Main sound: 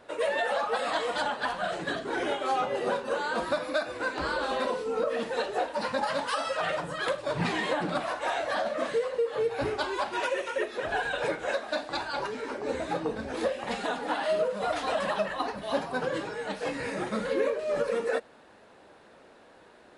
laughter